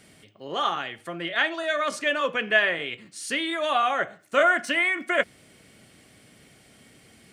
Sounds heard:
human voice